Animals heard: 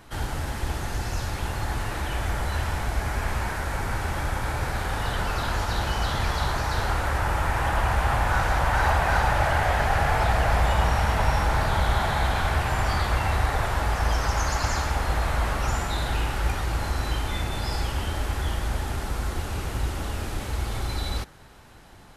Black-capped Chickadee, Chestnut-sided Warbler, Gray Catbird, Ovenbird, Song Sparrow